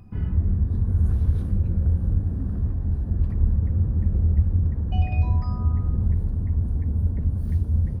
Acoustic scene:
car